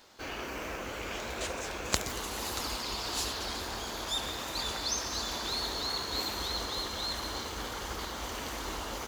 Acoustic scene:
park